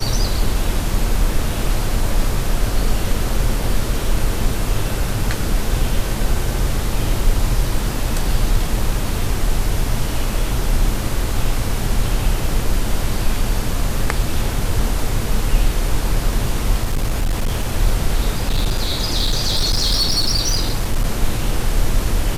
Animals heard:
Ovenbird, Red-eyed Vireo, Yellow-rumped Warbler